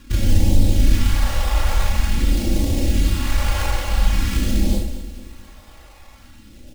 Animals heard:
Eastern Wood-Pewee